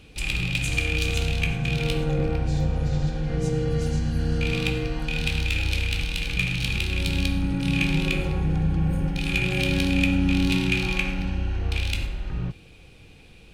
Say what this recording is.
A slowly building race against time with a Rubik's Cube. A product of granular synthesis in Pure Data.